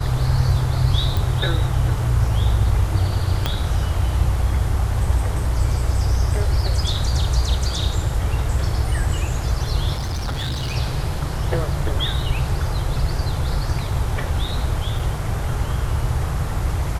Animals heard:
Common Yellowthroat, Eastern Towhee, Ovenbird